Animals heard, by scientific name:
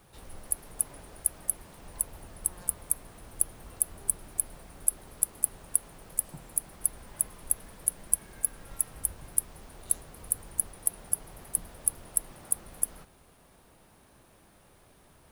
Decticus albifrons